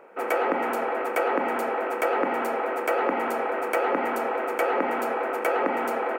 Space Tunnel 8
loop, processed